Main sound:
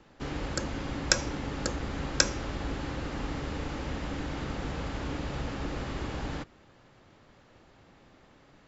valve